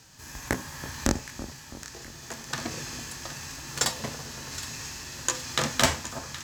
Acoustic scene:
kitchen